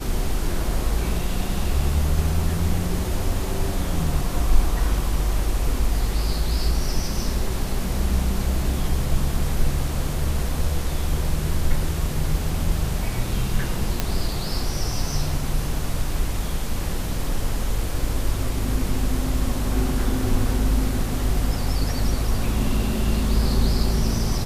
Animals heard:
Northern Parula, Red-winged Blackbird, Yellow-rumped Warbler